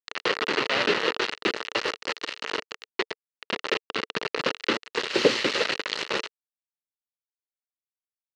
20070821.boat.ice.floats.02
icefloats strike the boat, some voices in background. Motor noise increases near the end of the sample. See the scenery here:
field-recording, flickr, ice-floats, motorboat, voices